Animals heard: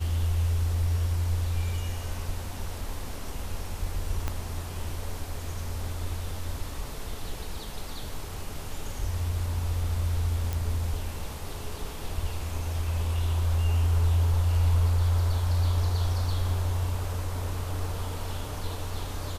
Black-capped Chickadee, Ovenbird, Scarlet Tanager, Wood Thrush